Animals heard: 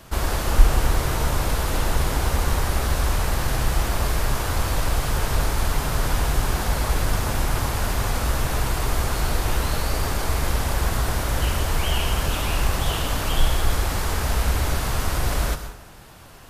Eastern Wood pewee, Scarlet Tanager